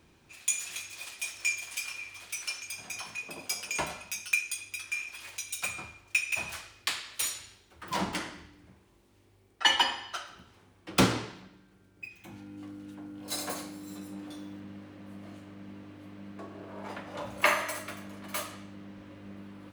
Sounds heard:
cutlery dishes, microwave